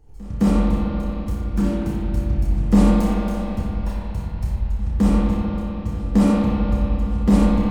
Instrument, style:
drum kit, rock